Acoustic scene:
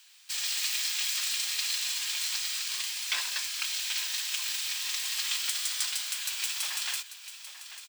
kitchen